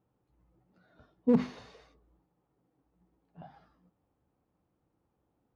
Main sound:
sigh